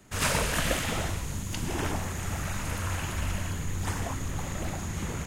Small waves on the shore of the Seven Mile Beach in Negril, Jamaica. Some background insect noise.
beach, island, waves